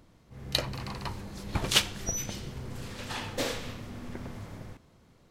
main door tv studio
This sound is produced by the opening and closing of a door situated very near from TV studio in Tanger building.
Sound ambience from hall is perceived.
Studio, TV, UPF-CS12, campus-upf, closing, door, opening